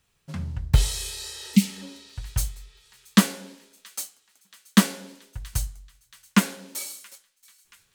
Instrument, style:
drum kit, rock